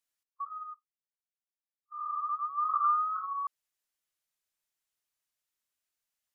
182776 18hiltc gun-being-loaded Isolated
Also brought the level up by 20dB. It almost sounds like a bird in the background.
anomaly, unknown, whistling, weird